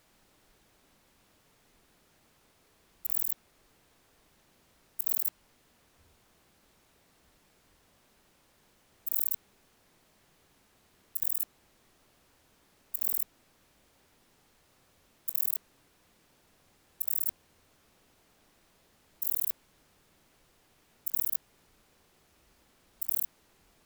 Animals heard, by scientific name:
Pachytrachis gracilis